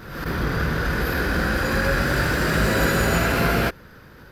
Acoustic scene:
street